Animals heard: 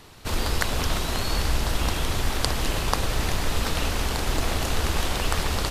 Eastern Wood pewee